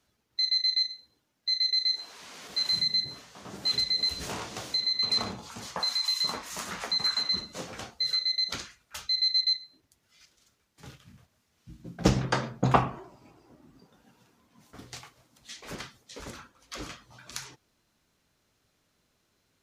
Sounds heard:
footsteps, light switch, phone ringing, window open close